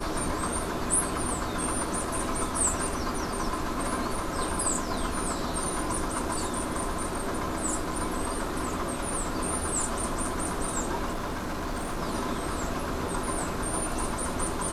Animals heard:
Chestnut-capped Brushfinch